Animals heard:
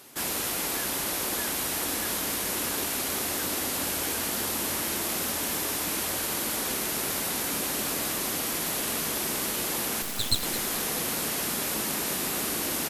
Eurasian Skylark